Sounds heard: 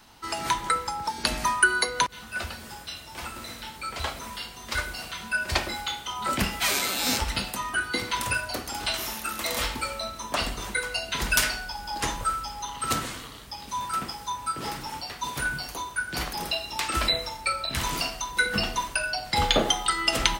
footsteps, phone ringing